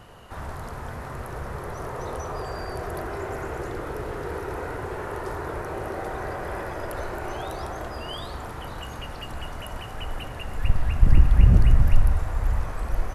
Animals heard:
Northern Cardinal, Song Sparrow